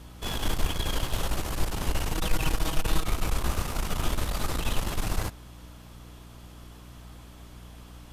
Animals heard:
Blue Jay, Red-eyed Vireo